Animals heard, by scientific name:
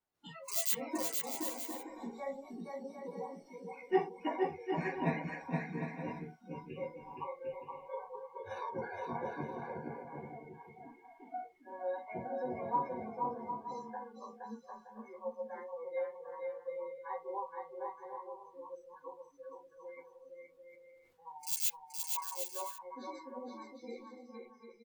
Incertana incerta